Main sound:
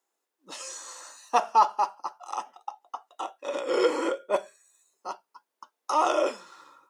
laughter